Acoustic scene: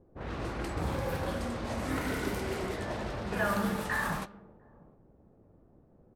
elevator